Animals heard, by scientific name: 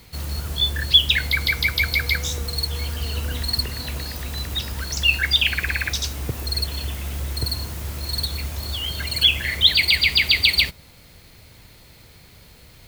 Gryllus campestris